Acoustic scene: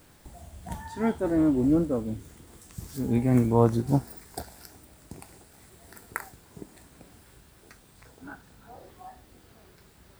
park